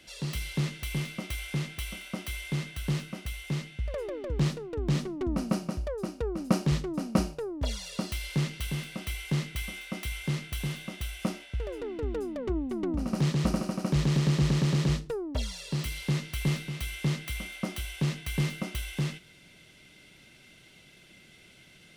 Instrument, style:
drum kit, afrocuban